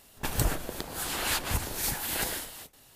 duffle with laundry
some familiar household laundry sounds. mono recording. concrete/basement room. stuffing laundry/jeans into a coated canvas duffel bag.